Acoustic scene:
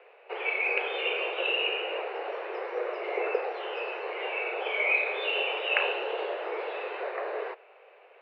park